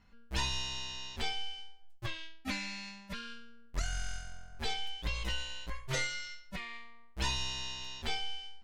-140 Dried Fungas bass loop dry
futuristic wasteland instrument
bass, distorted, dusty, hard, melody, phase, progression, radiated, western